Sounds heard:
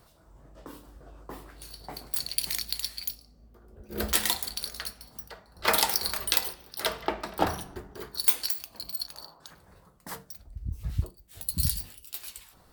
door open close, footsteps, keychain